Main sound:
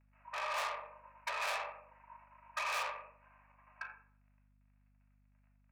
sniff